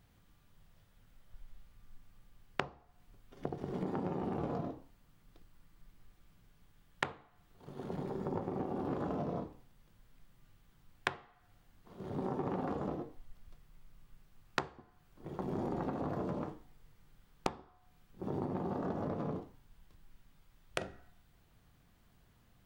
Glass On Bar
Sound of a pint glass sliding down a bar